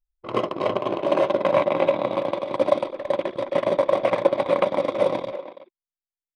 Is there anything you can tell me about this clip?
turn on the coffee maker
coffee, cafetera, maker